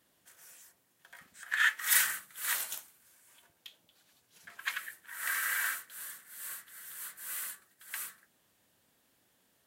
Blinds of windows are being drawn open and shut.